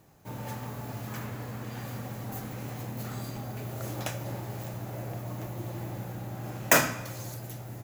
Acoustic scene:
elevator